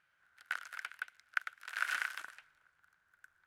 Ice Crack 6
break, crack, foley, ice, ice-crack, melt